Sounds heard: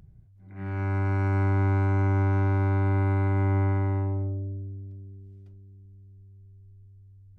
bowed string instrument, musical instrument, music